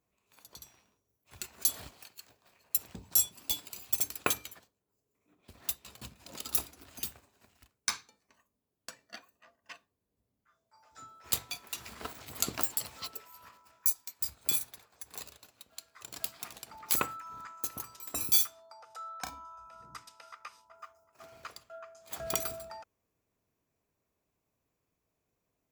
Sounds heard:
cutlery dishes, phone ringing